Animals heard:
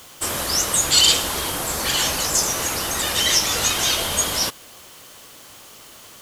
Crimson-fronted Parakeet, Rufous-capped Warbler